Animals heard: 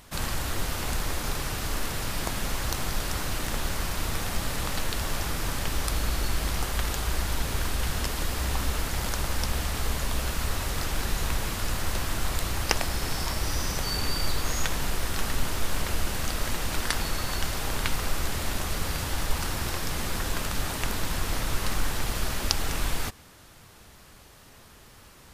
Black-throated Green Warbler